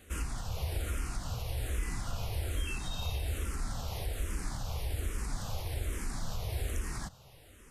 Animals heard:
Wood Thrush